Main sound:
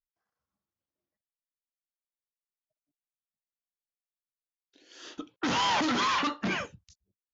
cough